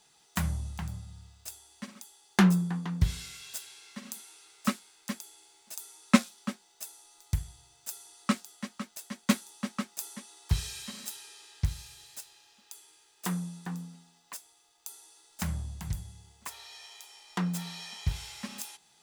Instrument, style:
drum kit, jazz